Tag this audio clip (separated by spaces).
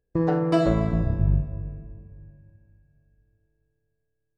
alert banjo echo error notification reverb ui